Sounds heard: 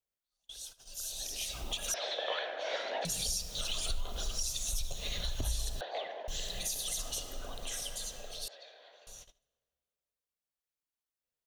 whispering, human voice